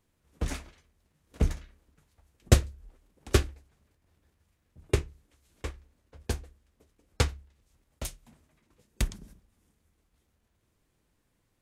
Cinematic - Punches - Hits
Cinematic, Foley, Punches, Stereo